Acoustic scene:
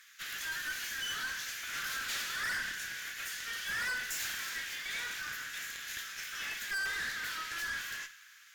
crowded indoor